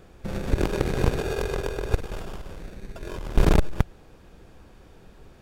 Circuit-Bent Wiggles Guitar
Noises recorded while circuit-bending a toy electronic "guitar"
bent, glitch, broken-toy, circuit-bending, wiggles, circuit-bent